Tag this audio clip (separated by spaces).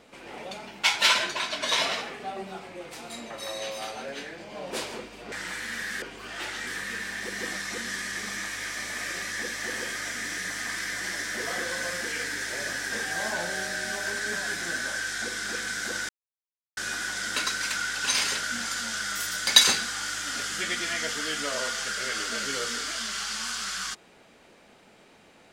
bar cafe coffee-shop espresso-machine La-Adrada public-chatter Spain tableware urbano vajilla